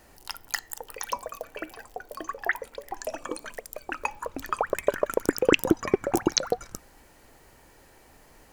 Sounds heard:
liquid